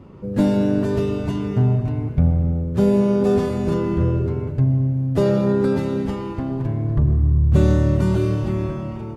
Common 50’s chord progression Yamaha acoustic guitar loop with reverb.